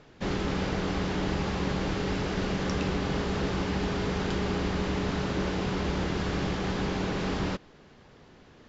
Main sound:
pump